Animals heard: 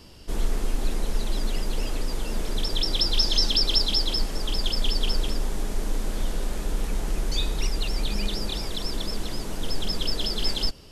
Hawaii Amakihi, Hawaii Creeper